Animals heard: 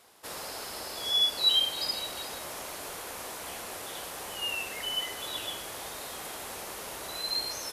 Hermit Thrush, Orange-crowned Warbler